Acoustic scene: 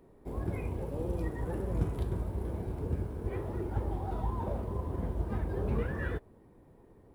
residential area